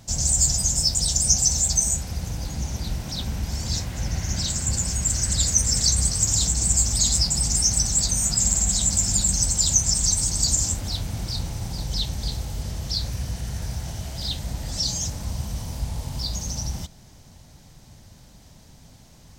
European Goldfinch bird
Recorded with Sound Devices 302 + 2x Primo EM172 Omnidirectional mics. This recording is perfectly looped
bird, birdsong, field-recording, nature